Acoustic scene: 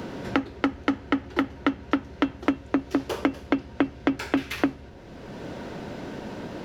kitchen